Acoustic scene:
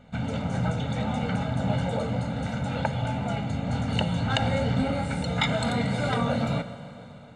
crowded indoor